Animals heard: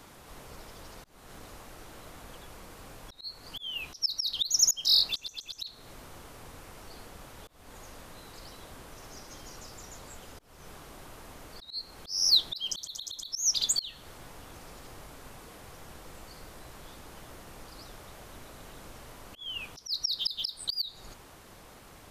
Fox Sparrow, Mountain Chickadee, Wilson's Warbler